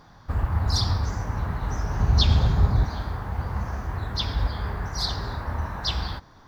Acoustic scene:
park